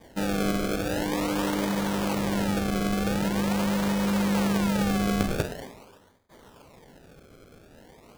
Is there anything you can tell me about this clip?
Microwave Oven Sharp
This is a Sharp Microwave Oven being programmed (beep beep) and then stopped. It was recorded in stereo (not that a microwave has a lot of stereo information in it) using a Rode NT4 plugged into the mic-in on an Edirol R-09.
field-recording, domestic, buttons, beep, electro-mechanical, microwave-oven, electronics, kitchen, heat